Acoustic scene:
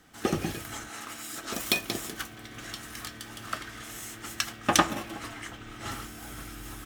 kitchen